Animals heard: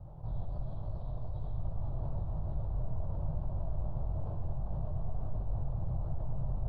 Ovenbird